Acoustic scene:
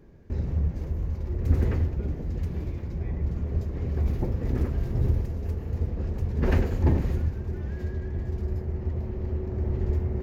bus